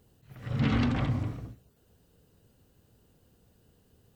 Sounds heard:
drawer open or close, domestic sounds and home sounds